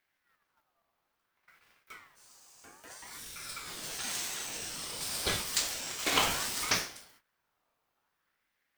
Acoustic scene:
restroom